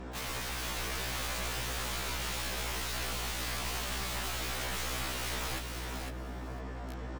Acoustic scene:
cafe